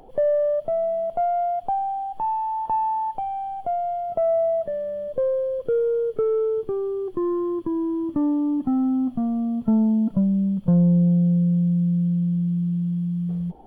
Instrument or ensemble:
electric guitar